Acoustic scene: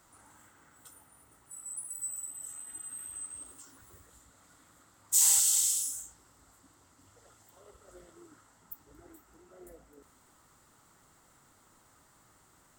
street